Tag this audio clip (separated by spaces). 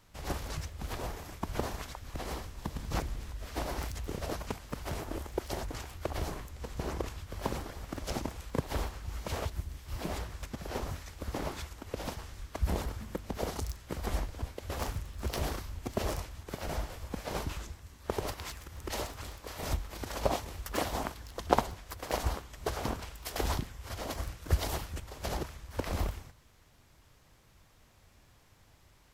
boot boots cold feet foot footstep footsteps noisy shoe shoes snow step steps walk walking winter